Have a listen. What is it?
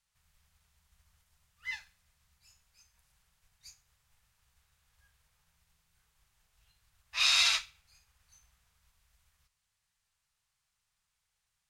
AJR0081 backyard atmos lone cockatoo calling for first half
Recorded in my backyard. A single cockatoo sitting in a tree calling for the first half of the recording, then just background atmos.
ambience, atmos, atmosphere, background-sound, backyard, cockatoo, natural